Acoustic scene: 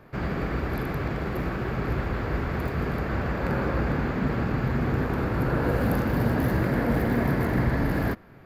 street